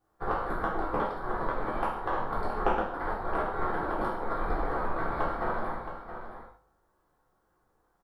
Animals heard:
Red-billed Leiothrix